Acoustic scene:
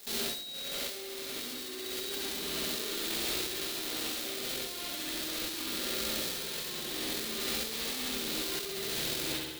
subway station